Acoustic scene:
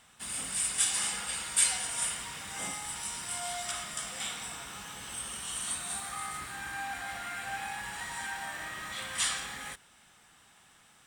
cafe